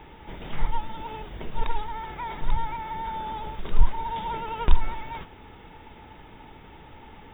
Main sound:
mosquito